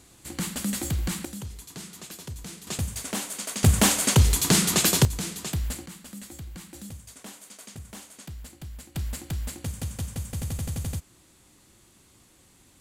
Yewbic Loop 175 BPM 8 BARS
bpm, kick, glitch, house, snare, dubstep